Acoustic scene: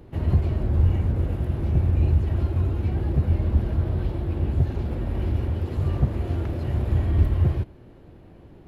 car